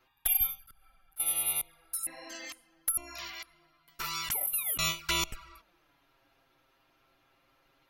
Alien UFO blip bleep blast ray radar satellite tech space electronic synth
Alien tech sounds in separate wave forms, to splice up or use consecutively as recorded.
"Raiders of the Lost Clam!!!" uses freesoundorg sounds!
command, freaky, horror, Luke, score, solo, star, trek, wars